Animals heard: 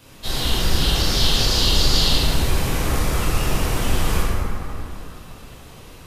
American Robin, Mourning Warbler, Ovenbird, Veery